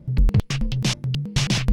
processed with a KP3.
fast, breakbeat